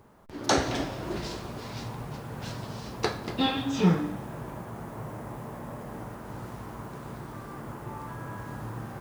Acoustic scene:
elevator